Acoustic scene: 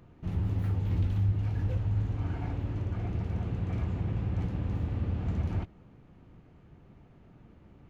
bus